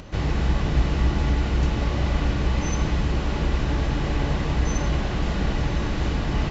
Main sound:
fan